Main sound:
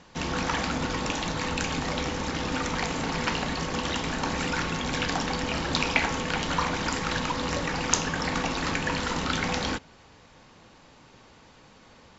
pump